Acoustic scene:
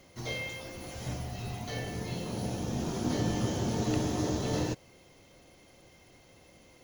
elevator